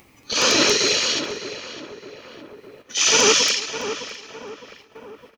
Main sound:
sniff